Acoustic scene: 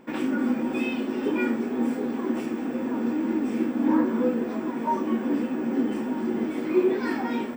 park